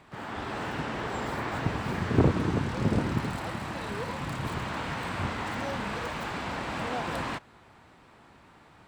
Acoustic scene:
street